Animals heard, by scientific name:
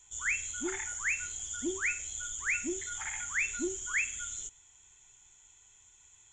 Boana raniceps, Leptodactylus fuscus, Leptodactylus labyrinthicus